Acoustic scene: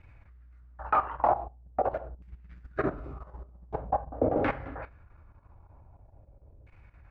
kitchen